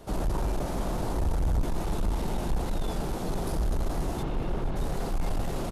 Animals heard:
Red-winged Blackbird